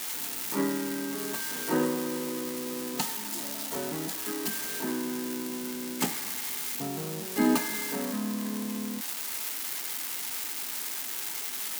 Uneek guitar experiments created by andy
Guitar, instrumental, strings